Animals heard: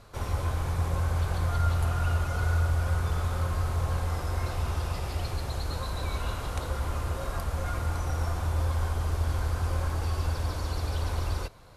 Canada Goose, Northern Flicker, Red-winged Blackbird, Swamp Sparrow